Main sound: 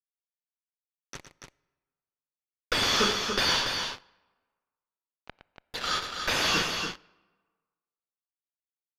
cough